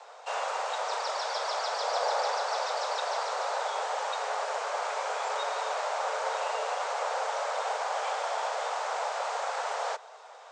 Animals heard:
Red-winged Blackbird, Swamp Sparrow